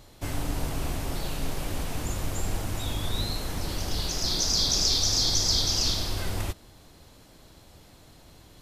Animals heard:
Black-capped Chickadee, Eastern Wood pewee, Ovenbird, Red-breasted Nuthatch, Red-eyed Vireo